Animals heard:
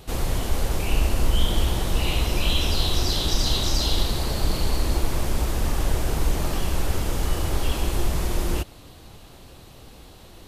Ovenbird, Pine Warbler, Red-eyed Vireo, Scarlet Tanager